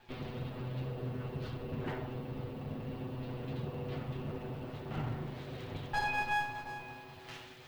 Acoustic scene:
elevator